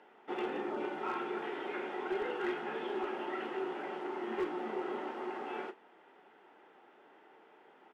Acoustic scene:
park